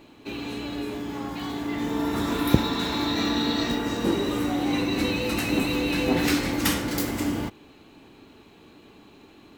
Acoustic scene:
cafe